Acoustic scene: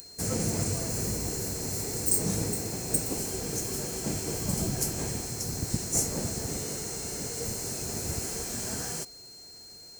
subway